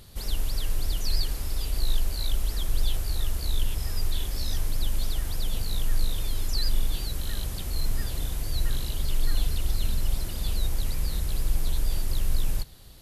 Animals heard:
Erckel's Francolin, Eurasian Skylark